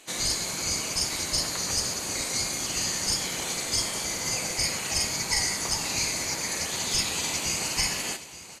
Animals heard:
Black-faced Antthrush, Black-tailed Trogon, Dusky-capped Greenlet, Dusky-throated Antshrike, Hauxwell's Thrush, Long-winged Antwren